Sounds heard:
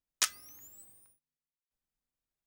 camera, mechanisms